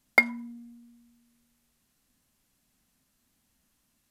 A balafon I recorded on minidisc.